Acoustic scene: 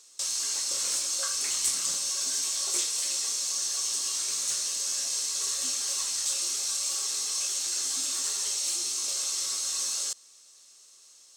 restroom